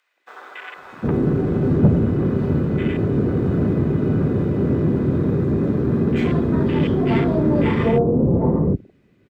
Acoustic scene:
subway